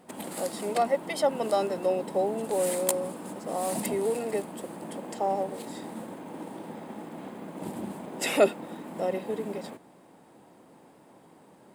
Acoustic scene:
car